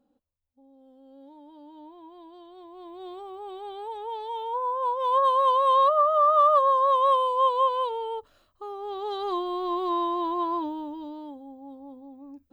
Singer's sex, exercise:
female, scales